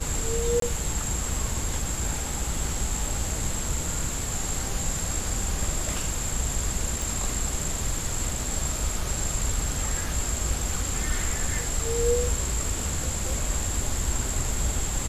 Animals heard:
White-tipped Dove, unidentified bird